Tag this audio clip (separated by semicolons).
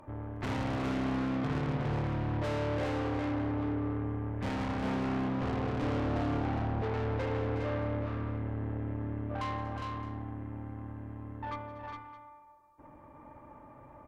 Loop; Piano; Old-school; Intro